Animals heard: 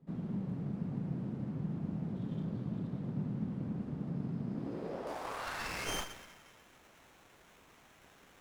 Hermit Thrush, Orange-crowned Warbler